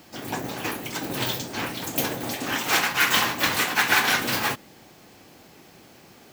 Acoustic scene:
kitchen